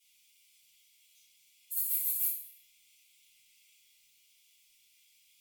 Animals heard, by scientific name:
Ephippiger diurnus